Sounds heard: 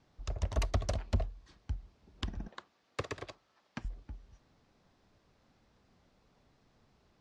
keyboard typing